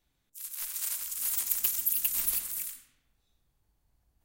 Skittering bugs
Just a quick little background noise I made. Includes skittering, and high pitched chirping.
ambient, dungeon, insects, ambiance, creepy